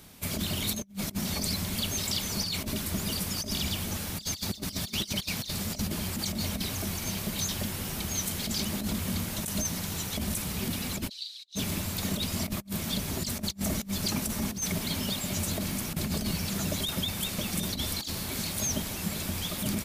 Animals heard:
Chestnut Weaver, Gabar Goshawk